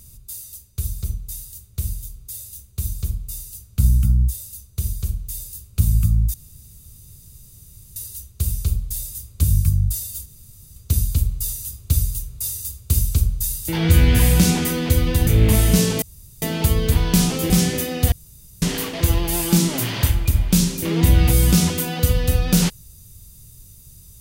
Test guitar solo. Bright noise as artifact of notebook mic input AGC (Automatic gain control) Made in the imposition of a previously recorded.
Recorded: 20-10-2013
Notebook: Aspire-5742G, Windows 7, asio4all driver, Sonar X2, noise gate and VOX plug-ins.
Guitar: Squier Stratocaster, South Korea, early 1990, with pickup Saymour Duncan at bridge position. Very very old strings. Guitar connected directly to notebook mic input.